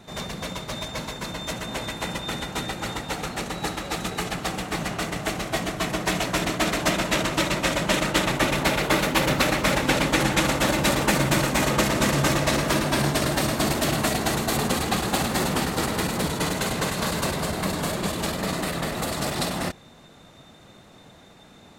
Passing Steam Traction Engine 2
Vintage British Steam Traction Engine
Engine, Steam, Traction-engine, Tractor